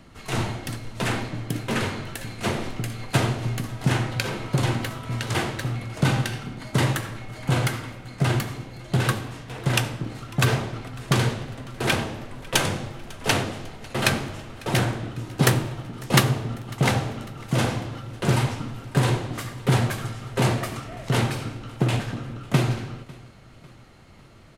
Street protest due to electrical power shutdown, Buenos Aires, Feb. 2015
Aires, batucada, Buenos, gritos, protesta, Riot, street-protest